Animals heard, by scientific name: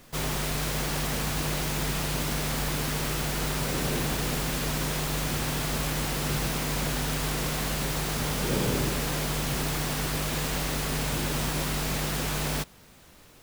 Conocephalus fuscus